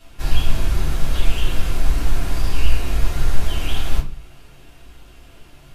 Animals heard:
Red-eyed Vireo